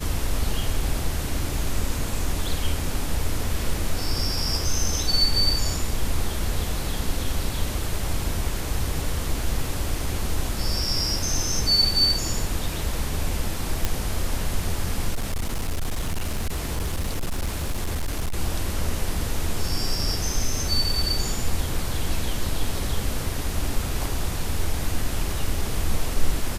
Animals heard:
Black-throated Green Warbler, Blackburnian Warbler, Ovenbird, Red-eyed Vireo